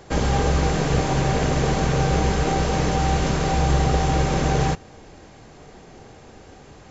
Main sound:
fan